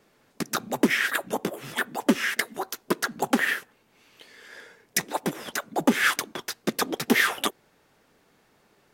Beatboxing beats and SFX to pull from - all done with my vocals, no processing.
bass, beat, beatbox, beatboxing, chanting, detroit, drum, drumset, echo, fast, hi-hat, hiphop, human, loop, looping, loops, male, man, SFX, snare, strange, tribal, tribalchanting, weird